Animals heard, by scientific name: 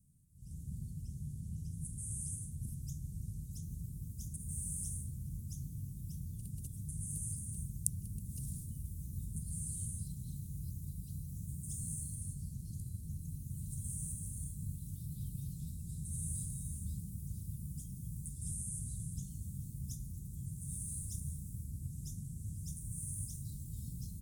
Yoyetta cumberlandi